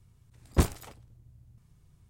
Luggage Drop 3
Dropping a luggage bag full of various items.
Drop, Foley, Heavy, Luggage, Punch, Thud